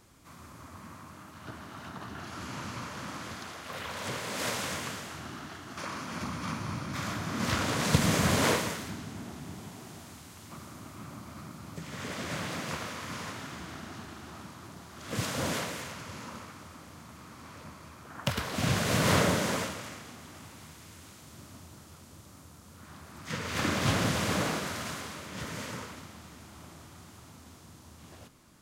Waves splashing on a sandy beach. This sample is unusual in that the swell was strong but there was no wind at all. As a result, moments of relative quietness - during which you can hear sand moving, foam bursting, and very distant waves - emphasize the crushing of waves. This pattern gives (at least to me) the sensation of a big space around. Recorded near Punta del Moral, Huelva (Andalucia, S Spain) using a pair of Primo EM172 capsules (without windscreens, one over my chest, the other on my back), Fel preamp, and PCM M10 recorder.
beach, field-recording, ocean, sea, seashore, splash, surf, water, waves